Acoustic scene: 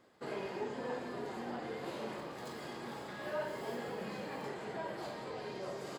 crowded indoor